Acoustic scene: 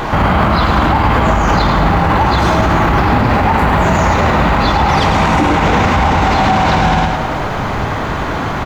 park